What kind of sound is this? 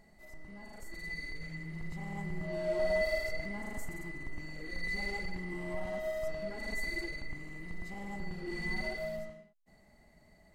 What is she saying - I know she means it she is so insistent but I have distorted her voice too much. Part of my Hazardous Material pack.